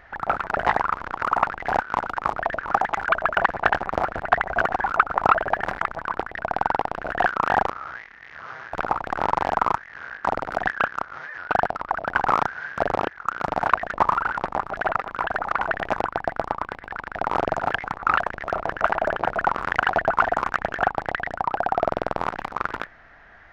LIQUID PLASTIC
sound created using a sampler and effects